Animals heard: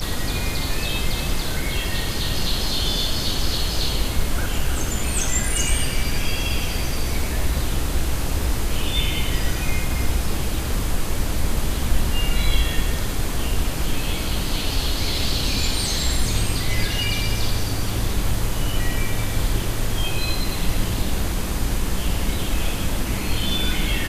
American Crow, Blackburnian Warbler, Ovenbird, Rose-breasted Grosbeak, Scarlet Tanager, Wood Thrush, Yellow-rumped Warbler